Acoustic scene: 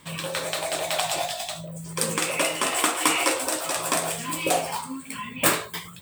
restroom